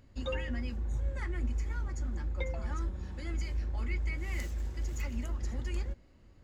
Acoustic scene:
car